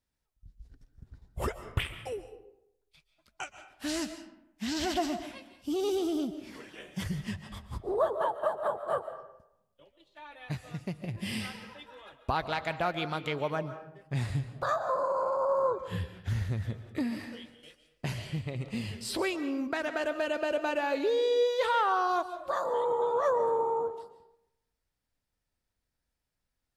another clipping from professional recordings of famous vocal artist Luke Michaels
clip, funny, male, sfx, vocal